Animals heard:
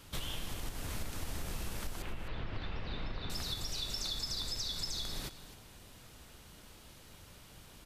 Ovenbird, Scarlet Tanager